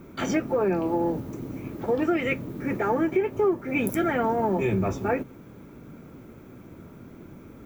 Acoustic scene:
car